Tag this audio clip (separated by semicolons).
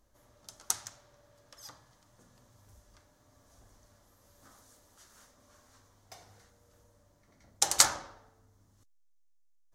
Close; Door; Open